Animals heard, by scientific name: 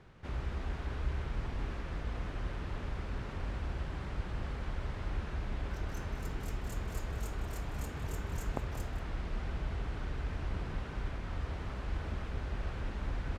Modestana ebneri